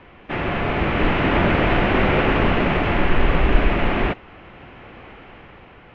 Field recording from Oslo Central Train station 22nd June 2008. Using Zoom H4 recorder with medium gain. On a platform, heavy rain, Local train departs.
atmosphere, norway, norwegian, train, train-station